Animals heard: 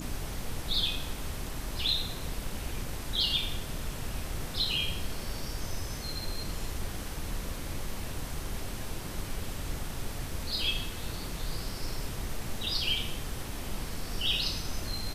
Black-throated Blue Warbler, Black-throated Green Warbler, Red-eyed Vireo